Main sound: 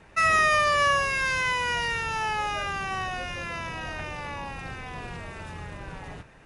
ship or boat